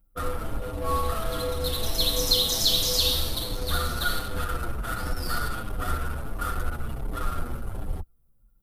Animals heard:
American Crow, Eastern Wood pewee, Ovenbird